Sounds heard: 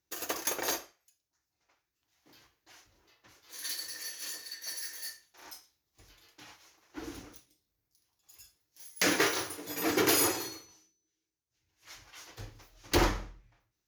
cutlery dishes, door open close, footsteps, keychain